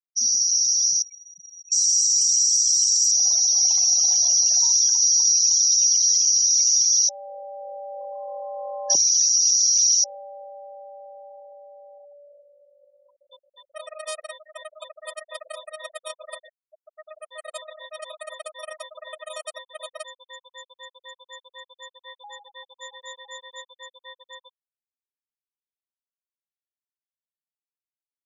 I made this with an old-fashioned sysntheseizer.